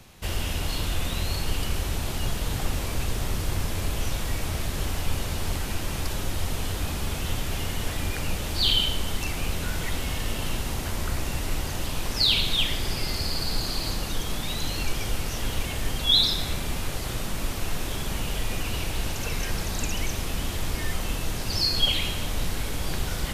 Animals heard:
Blue-headed Vireo, Chimney Swift, Eastern Wood pewee, Pine Warbler, Red-winged Blackbird, Rose-breasted Grosbeak, Wood Thrush